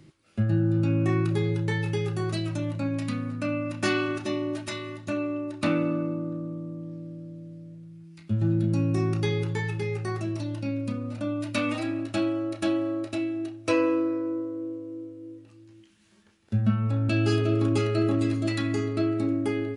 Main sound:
guitar